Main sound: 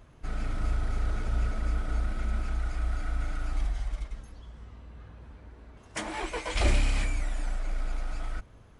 car